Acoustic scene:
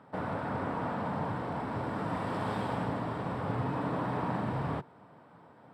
street